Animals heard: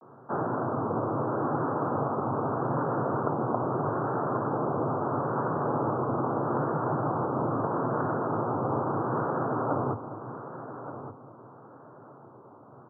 Hauxwell's Thrush